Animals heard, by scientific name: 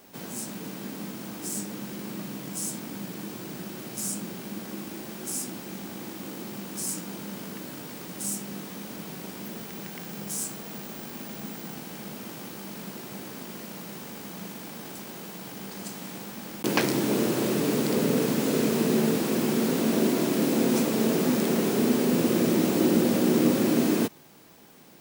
Chorthippus brunneus